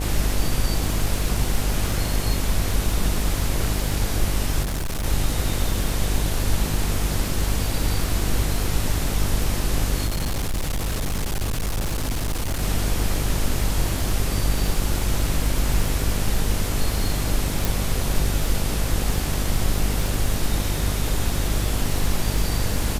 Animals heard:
Black-throated Green Warbler